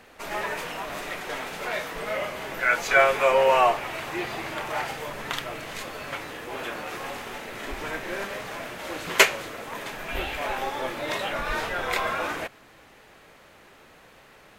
Campo de Fiori, Rome. Peoples are byuing vegetables, fruits, etc. Vendors present their products.